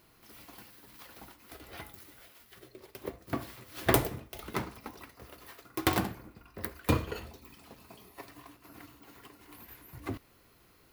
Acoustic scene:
kitchen